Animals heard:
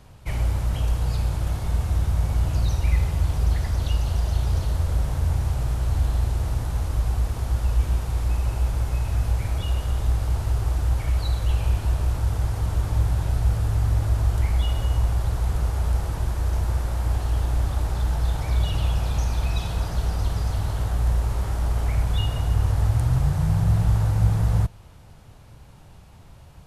Gray Catbird